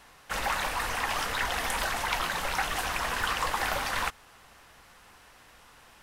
River - Running water 1
River sound recordet with Zoom H1.